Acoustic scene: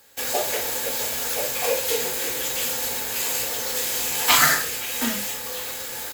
restroom